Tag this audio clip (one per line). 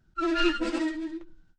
chair
MTC500-M002-s13
pitch
rusted
shifted
squeak
swivel